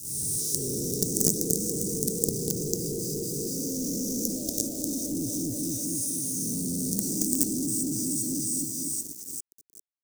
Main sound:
cough